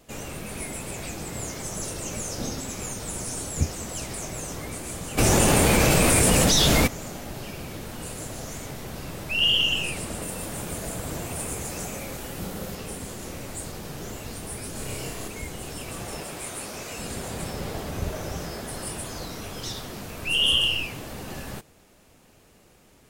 Sounds of birds singing.
As only the left channel had static, I removed it, duplicated the right channel and put it on the left.